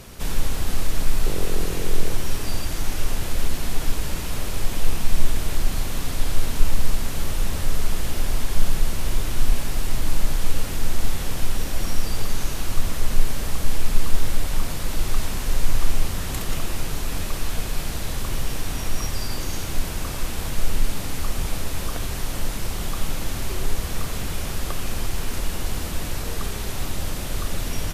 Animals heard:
Black-throated Green Warbler